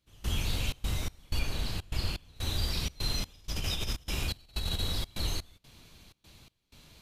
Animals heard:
Black-and-white Warbler, Red-eyed Vireo, Winter Wren